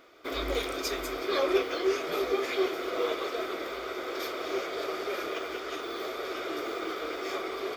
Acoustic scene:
bus